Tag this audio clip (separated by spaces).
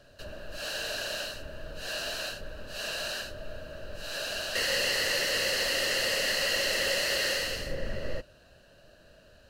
ghost alien synthesized-voices sound-effect processed wind electronic experimental